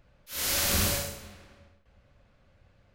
Sliding Trailer Woosh
In Audacity, I paulstretched some noise and then added sliding shift (200% speed at end, -4% pitch at end), reversed, did the same sliding shift effect, added silence behind the sound and applied default gverb settings, normalized.
air, amazing, buzzword, buzzwords, cast, caster, cinematic, easy, epic, fake, fire, fireball, hot, illusion, illusions, impression, impressive, magic, magician, simple, slider, spell, steam, stupid, swish, transition, water, whoosh, wizard, woosh